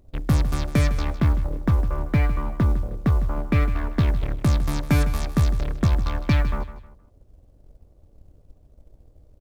Synth Arpeggio Loop 07 - 130 bpm
Synth Arpeggio 01
Arpeggio Loop.
Created using my own VSTi plug-ins
dance, minimal, electro, loop, arpeggio, sequencer, electronic, house, club, drop, glitch-hop, trance, dub-step, arp, techno, synth, rave, acid